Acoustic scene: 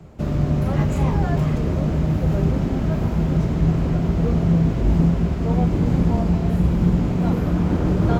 subway